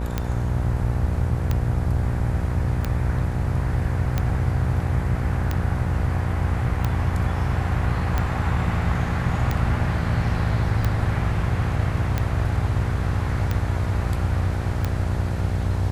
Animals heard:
Song Sparrow